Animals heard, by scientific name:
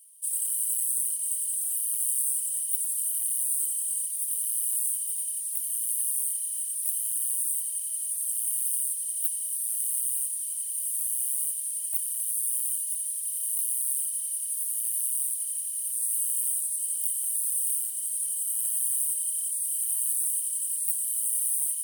Phaneroptera nana